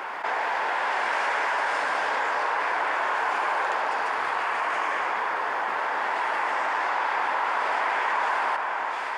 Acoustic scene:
street